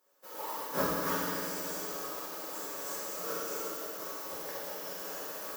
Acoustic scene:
residential area